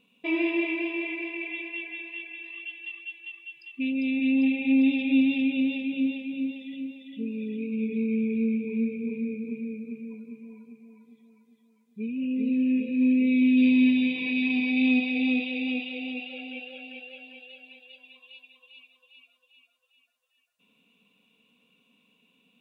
ah heee
This is a recording of me singing wordlessly, with an echo applied.